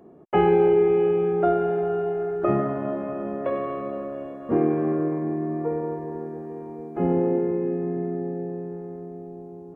A melancholy phrase ending in sorrow.